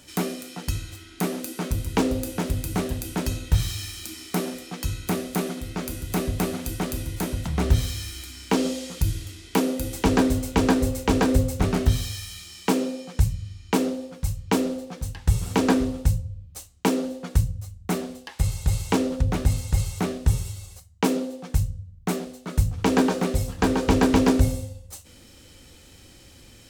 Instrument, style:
drum kit, funk